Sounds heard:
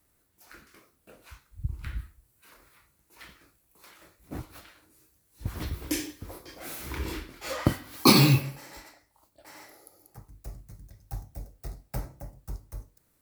footsteps, keyboard typing